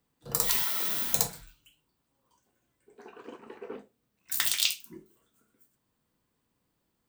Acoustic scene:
restroom